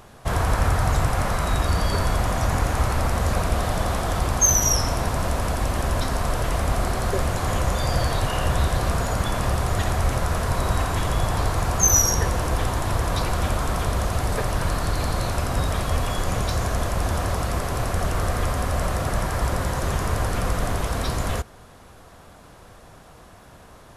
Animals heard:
Black-capped Chickadee, Red-winged Blackbird, Song Sparrow